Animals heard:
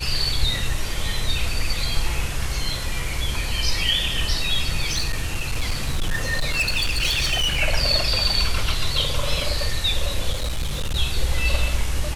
Apapane, Iiwi